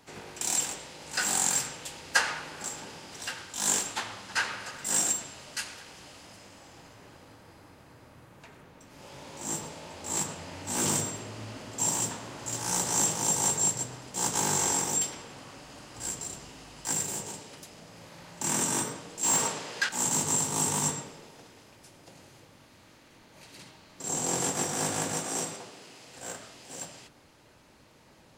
streetlife workers 1
Workers in the facade of a building (Barcelona). Recorded with MD Sony MZ-R30 & ECM-929LT microphone.
street, workers